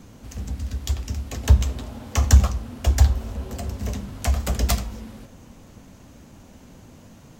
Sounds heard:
keyboard typing